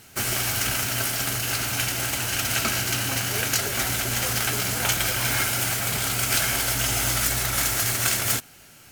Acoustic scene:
kitchen